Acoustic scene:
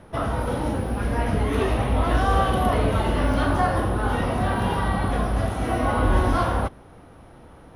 cafe